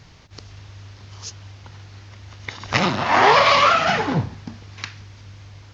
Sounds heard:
zipper (clothing), domestic sounds and home sounds